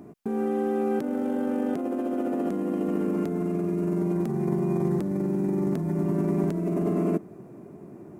IDM synth, delicate Boards of Canada-like synth.
boards, synth, idm